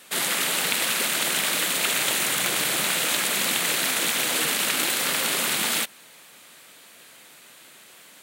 fountain with 10-12 jets. Binaural / una fuente con 10-12 chorros
city, water